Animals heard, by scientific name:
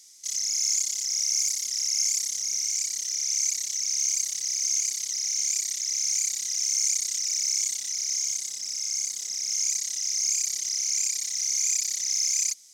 Mecopoda elongata